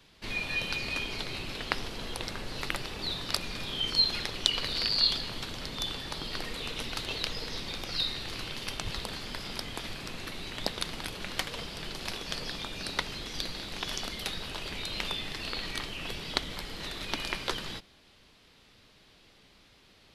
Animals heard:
Apapane, Iiwi